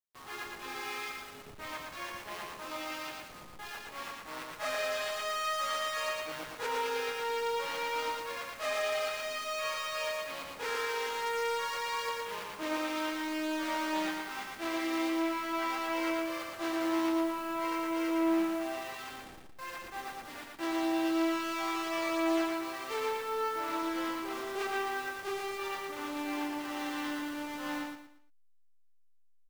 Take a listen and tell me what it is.
Two pairs of trumpets randomly burst out pentatonic movements in a fixed rhythm while a solo trumpet swells above them, with the pentatonic tonal center shifting occasionally. This is totally synthetic, output from an AnalogBox 2.41 circuit that I built as a way of toying with some ideas for how to generate a decent-sounding trumpet. There are no samples involved in the synthesis, as it is accomplished by low-level oscillators, delays, filters, and such things as that. One of the interesting aspects of this experiment is that I got much better results (as in this circuit) by letting what I call the "attack burble" (the brief modulations of the waveform at the onset) be controlled by a resonant delay. The accompanying trumpets and the solo trumpet use somewhat different circuits, and they are not interchangeable, surprisingly.
abox, brass, fanfare, music, synthetic, trumpets